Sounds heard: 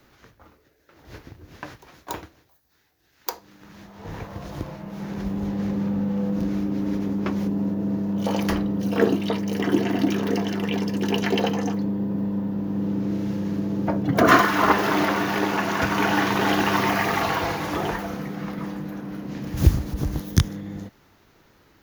door open close, light switch, toilet flushing